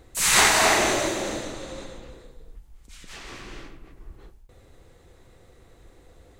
Percussive sounds made with a balloon.
acoustic, rubber, balloon, percussion